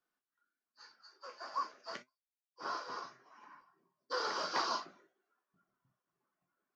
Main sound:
sniff